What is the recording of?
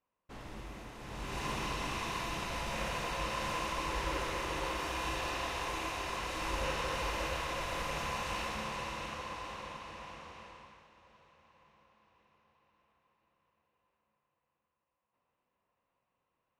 Result of a Tone2 Firebird session with several Reverbs.
experimental, dark